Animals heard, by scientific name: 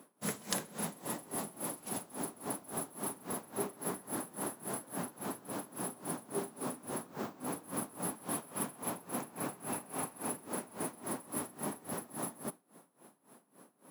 Tettigonia viridissima